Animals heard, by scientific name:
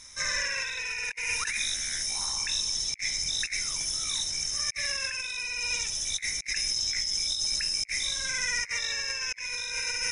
Leptodactylus fuscus, Leptodactylus podicipinus, Physalaemus albonotatus, Pithecopus azureus